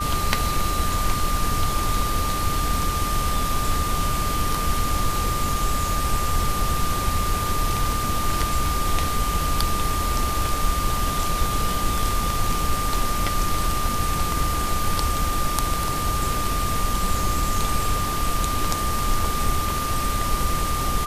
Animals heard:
Black-and-white Warbler, Winter Wren